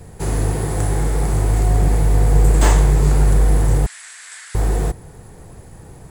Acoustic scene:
elevator